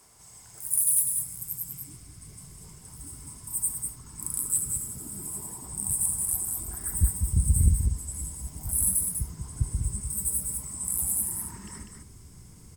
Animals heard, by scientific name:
Amblycorypha oblongifolia